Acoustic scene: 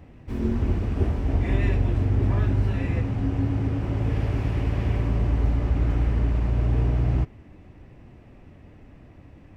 bus